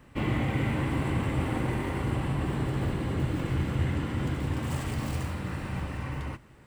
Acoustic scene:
car